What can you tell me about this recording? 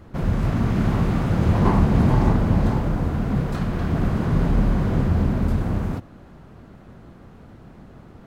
heavy wind battering hotel room curtains rattle against window and ceiling beams vibrate and grains of sand on roof1 from bed Gaza 2016
heavy, room